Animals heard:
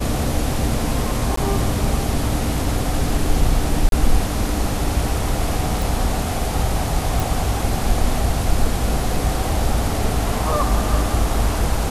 Canada Goose